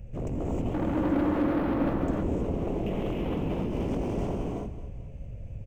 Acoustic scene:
car